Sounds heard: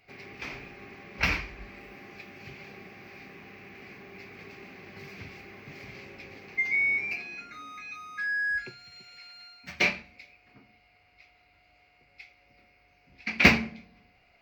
microwave, window open close